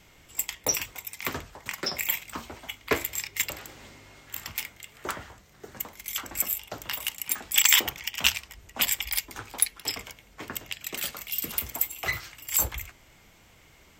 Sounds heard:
footsteps, keychain